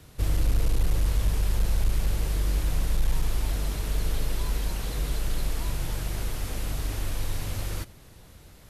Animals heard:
Hawaii Amakihi